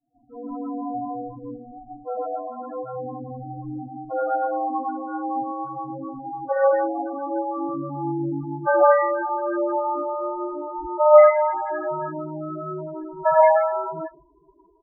Here is a swinging Flemish bell. This bell can be used to call people to church, or for anything else. Hope you enjoy.
Bells, Carillon, Church